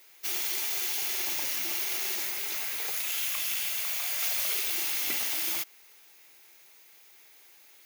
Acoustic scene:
restroom